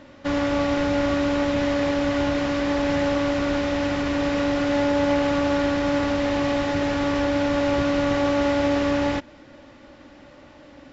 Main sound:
fan